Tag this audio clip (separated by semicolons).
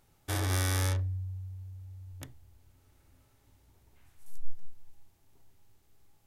bass; creak; creaky; door; hinge; squeak; squeaky; wood; wooden